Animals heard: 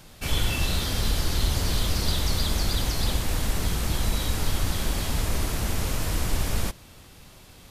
Black-capped Chickadee, Ovenbird, Swainson's Thrush